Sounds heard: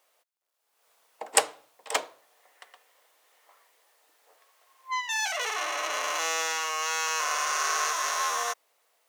slam, door, domestic sounds and home sounds